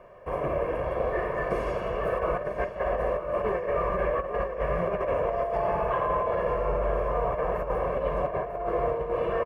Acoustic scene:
subway station